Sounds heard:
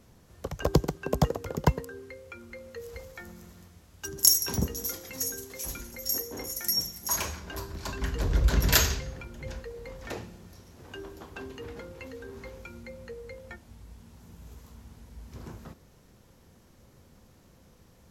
door open close, keyboard typing, keychain, phone ringing